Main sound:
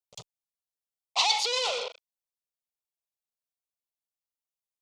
sneeze